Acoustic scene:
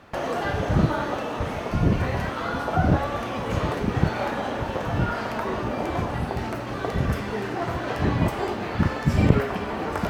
crowded indoor